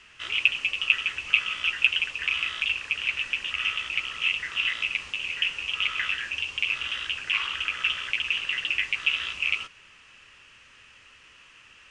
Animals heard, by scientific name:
Boana bischoffi, Scinax perereca, Sphaenorhynchus surdus